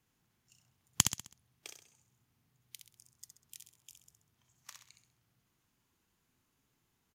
Stick Snap and Crackle
Snapping a stick. Multiple small snaps and a bigger snap. Cleaned in Audacity.
nature, break, snap, stick, wood, crackle